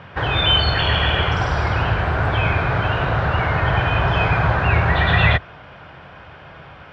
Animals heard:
American Robin, Wood Thrush